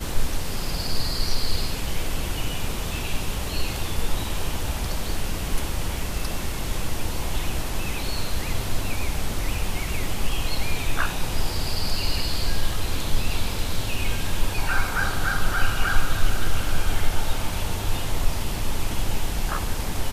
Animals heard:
American Crow, American Robin, Blue Jay, Eastern Wood pewee, Hooded Merganser, Pine Warbler